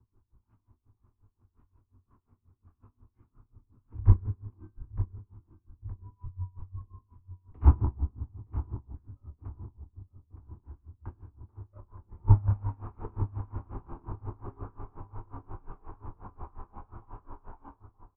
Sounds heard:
door open close, footsteps, toilet flushing